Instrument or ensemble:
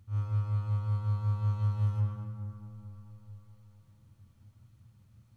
contrabass